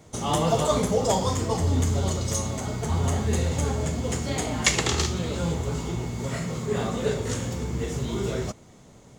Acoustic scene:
cafe